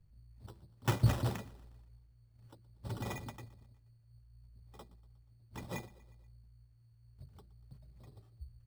Opening, Unloading a Box of Bottles FF398
Opening box, taking bottles out of box, placing bottles on hard surface, glass bottles clinking
bottles, clinking, Opening-box